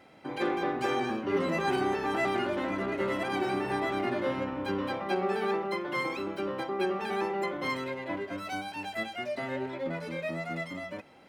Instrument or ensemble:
accompanied violin